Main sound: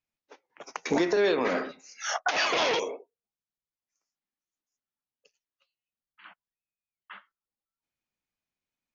cough